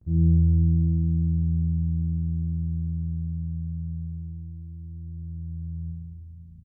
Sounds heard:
bass guitar, guitar, plucked string instrument, musical instrument, music